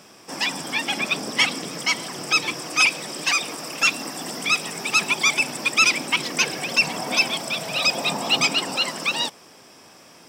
several species of birds wading in a shallow swamp, at Dehesa de Abajo (Puebla del Río, Sevilla), some wind noise. Sennheiser ME 62 > MD
waterfowl, nature, marshes, birds, summer, ambiance, donana